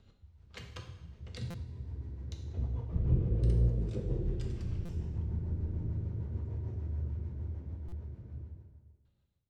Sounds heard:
engine, car, motor vehicle (road), vehicle